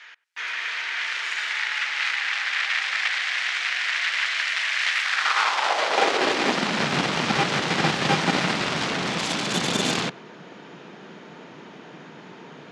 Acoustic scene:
subway station